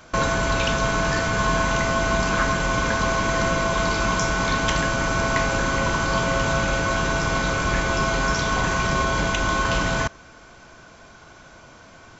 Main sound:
pump